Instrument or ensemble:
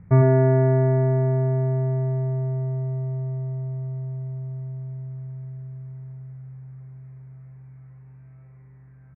fm piano